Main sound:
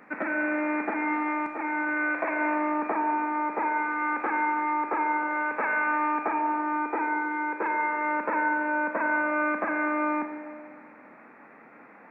alarm